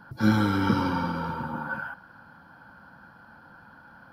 sigh collection air breath respire